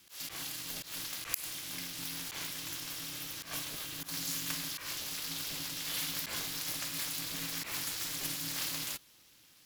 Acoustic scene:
kitchen